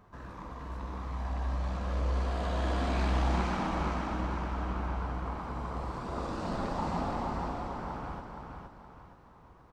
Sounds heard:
car passing by, traffic noise and roadway noise, motor vehicle (road), vehicle, car